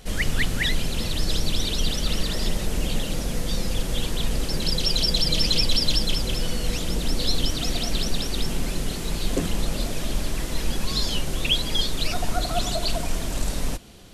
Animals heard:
Hawaii Amakihi, House Finch, Northern Cardinal, Wild Turkey